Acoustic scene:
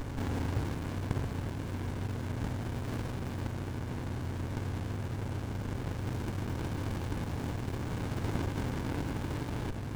restroom